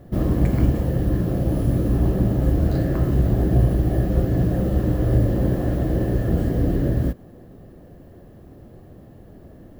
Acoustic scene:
elevator